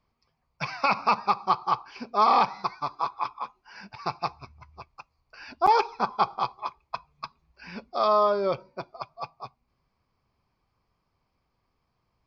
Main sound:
laughter